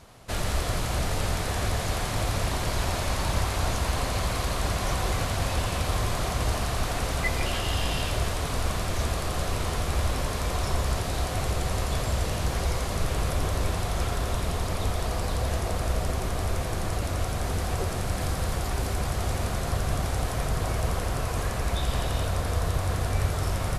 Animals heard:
Red-winged Blackbird